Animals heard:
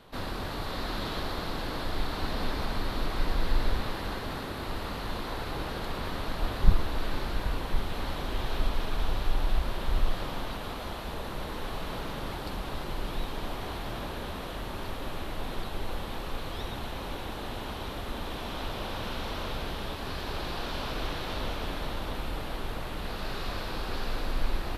Hawaii Amakihi